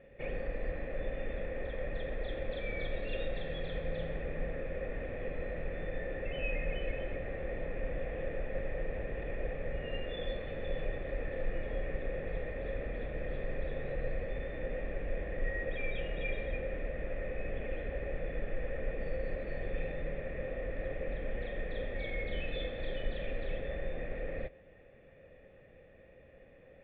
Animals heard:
Black-and-white Warbler, Black-capped Chickadee, Eastern Wood pewee, Hermit Thrush, Ovenbird